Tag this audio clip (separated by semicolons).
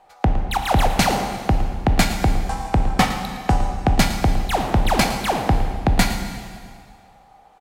dubstep; laser; lasergun; spaceship; 120bpm; delay; drum; synthesizer